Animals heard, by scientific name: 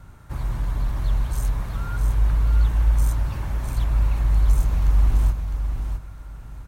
Chorthippus brunneus